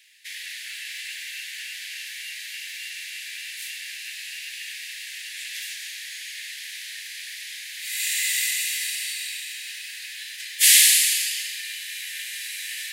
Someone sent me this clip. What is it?
Recording of a Renfe train arriving, loading passengers and leaving the Arc De Triomf station in Barcelona, Spain. Recorded with a zoom H4n. PA annoucements in Catalan at the end of the clip. some small footsteps inside the train station. Recorded on a Sunday morning.